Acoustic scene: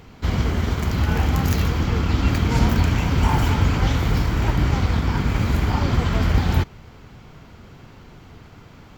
park